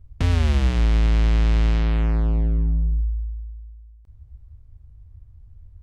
Jungle Bass Hit A0
Jungle Bass [Instrument]
Bass, Instrument, Jungle